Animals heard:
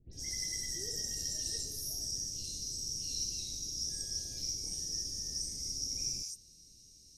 Amazonian Motmot, Black-faced Antthrush, Cinereous Tinamou, Hauxwell's Thrush, Plumbeous Pigeon, White-throated Toucan